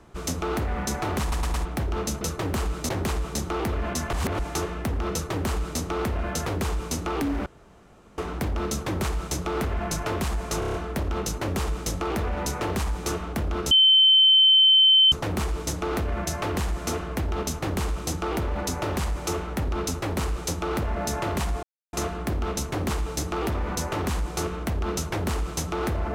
Monster beats - EDM music .
100 bpm.
Synths: Ableton live,Sileth1,Massive